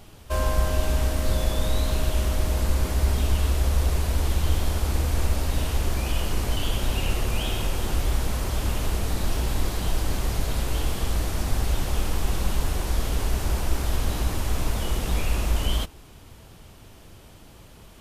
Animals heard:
Eastern Wood pewee, Red-eyed Vireo, Scarlet Tanager